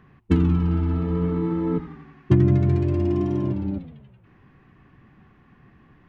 Sequence with harmonic progression using Calf Organ and Ardour. Automation on fx towards end including Calf Phaser and MDA DubDelay.
syn, electronic, melody, fx